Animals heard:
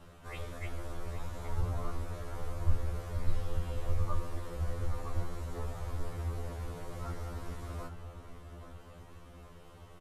Canada Goose, Northern Cardinal